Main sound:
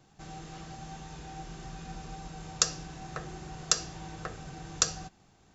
valve